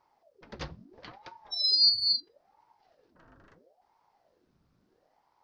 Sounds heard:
door, domestic sounds and home sounds